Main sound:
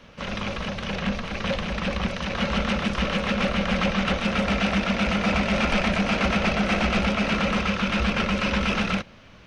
sewing machine